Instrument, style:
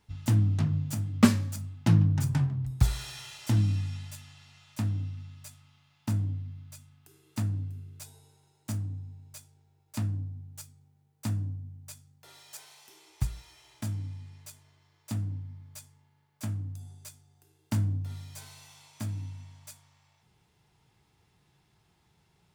drum kit, rock